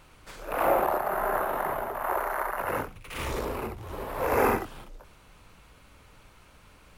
3 Headed Dog
I made this sound using my vocals and untuning them on each layer audio of the same sound.
Animal, Attack, Big, Breath, Creature, Dog, Eating, Fantasy, Fire, Growl, Horror, Large, Monster, Roar, Scary, Scream, Slow, Snarl, Whoosh, Zombie